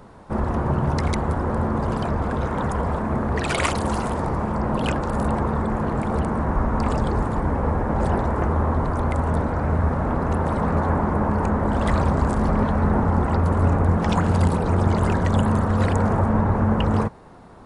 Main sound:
waves